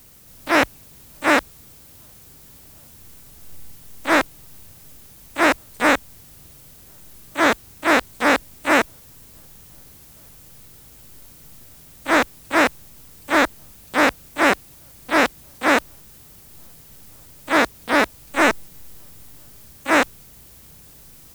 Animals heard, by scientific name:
Poecilimon luschani